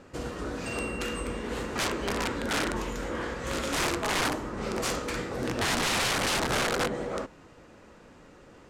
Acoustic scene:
cafe